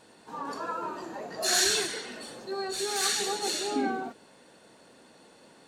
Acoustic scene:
restaurant